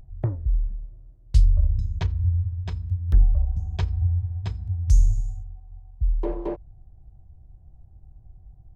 Ambient Groove 005
Produced for ambient music and world beats. Perfect for a foundation beat.
ambient, drum, groove, loops